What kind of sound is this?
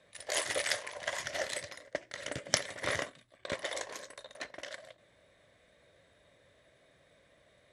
Glass-Handling
Handling broken glass, recorded with Neumann TLM103
pieces, handling